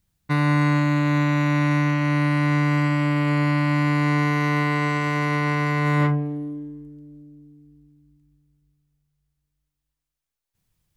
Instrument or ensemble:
cello